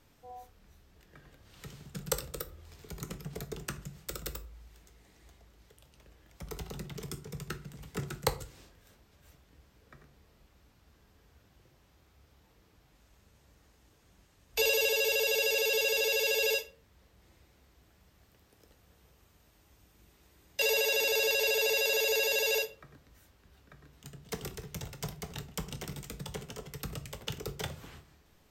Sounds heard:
keyboard typing, phone ringing